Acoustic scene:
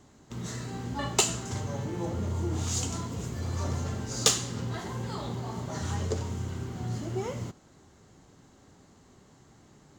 cafe